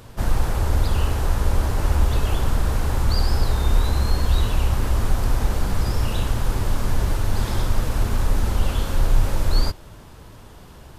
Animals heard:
Eastern Wood pewee, Red-eyed Vireo